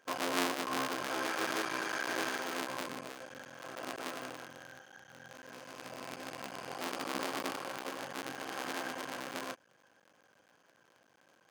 cw monk3
I made this from 10-12 different voices, stretch and reverb it. Just listen.
throat, tibet, vocal, sing, monk, synthesized, drone